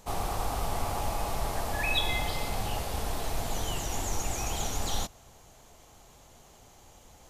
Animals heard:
Black-and-white Warbler, Ovenbird, Rose-breasted Grosbeak, Wood Thrush